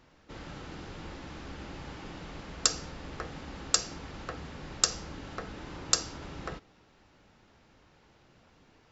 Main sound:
valve